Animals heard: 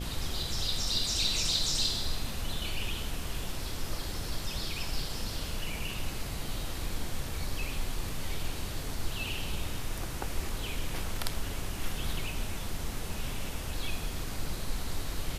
Ovenbird, Red-eyed Vireo